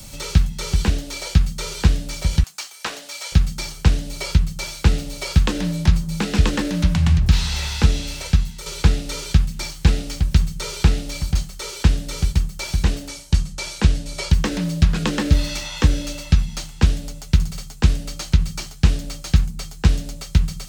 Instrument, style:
drum kit, dance